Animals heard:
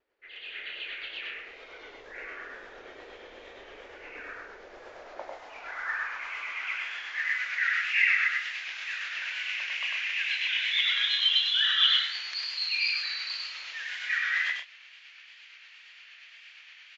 Black-and-white Warbler, Black-throated Blue Warbler, Blackpoll Warbler, Ovenbird, Red-eyed Vireo